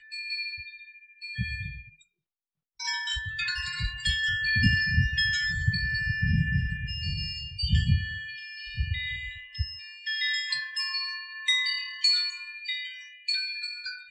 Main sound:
bell